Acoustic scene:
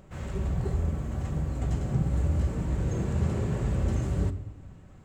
bus